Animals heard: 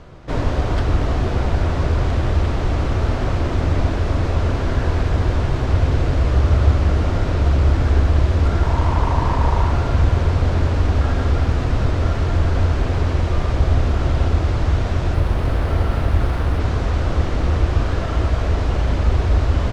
Canada Goose, unidentified bird